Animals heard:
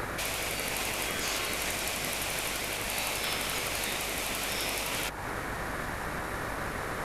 Wood Thrush